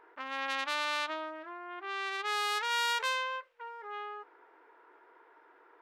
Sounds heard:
trumpet, brass instrument, musical instrument, music